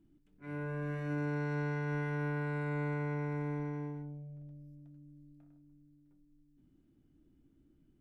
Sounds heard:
bowed string instrument, musical instrument, music